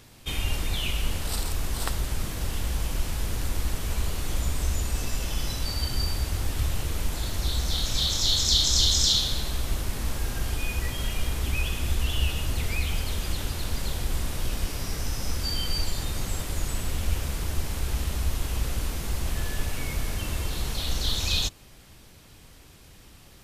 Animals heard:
Black-throated Green Warbler, Blackburnian Warbler, Hermit Thrush, Ovenbird, Scarlet Tanager